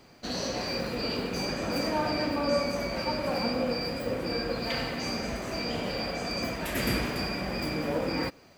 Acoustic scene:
subway station